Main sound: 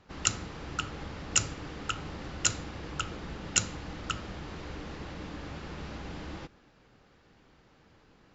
valve